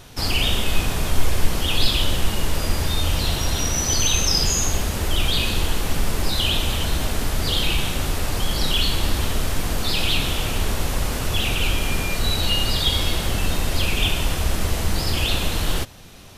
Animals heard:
Black-throated Green Warbler, Hermit Thrush, Red-eyed Vireo